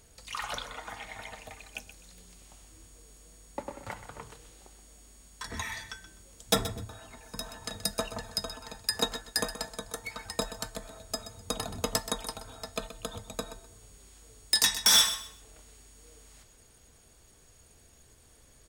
WATER BEING POURED INTOCUP STIRRED
The sound of water being poured into a cup and then being stirred with a spoon.
Sound recorded on mini DV tape with Sony ECM-MS01 CONDENSER MICROPHONE
cup, spoon-stirring, water-pouring